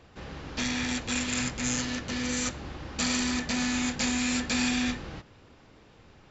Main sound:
slide rail